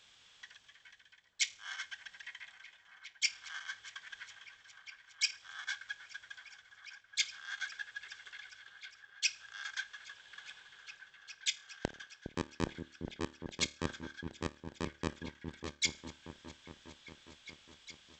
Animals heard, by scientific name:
Gryllus bimaculatus